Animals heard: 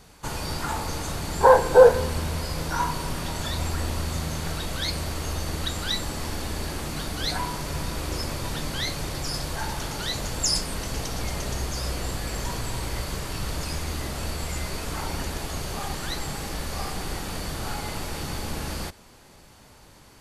Azara's Spinetail